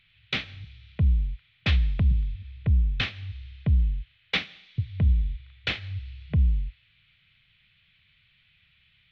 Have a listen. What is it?
Hip-hop sex drum.
Synth:Ableton Live,Kontakt.
loop, drum, Hip-hop, beat, sex, quantized, bass, drum-loop, dance, original, percs, percussion-loop, rhythm